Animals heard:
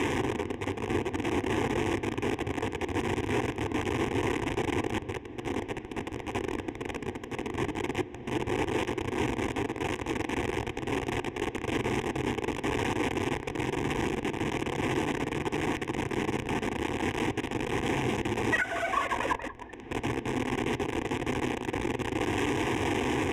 Wild Turkey